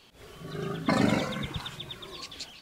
Elephant-Rot
Noise from elephant recorded on DAT (Tascam DAP-1) with a Sennheiser ME66 by G de Courtivron.
tanzania, water, bush, elephant, africa